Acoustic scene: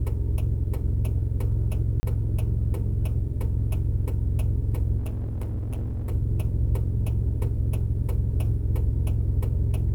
car